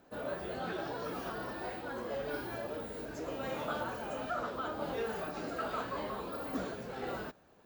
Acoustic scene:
crowded indoor